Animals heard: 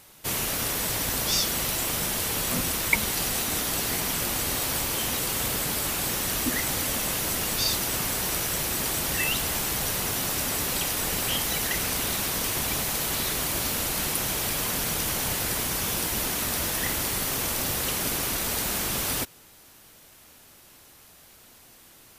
Eastern Violet-backed Sunbird